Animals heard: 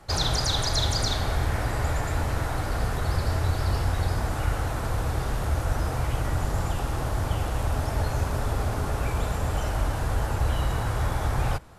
Black-capped Chickadee, Common Yellowthroat, Gray Catbird, Ovenbird